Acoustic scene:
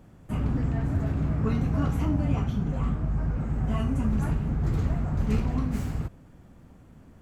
bus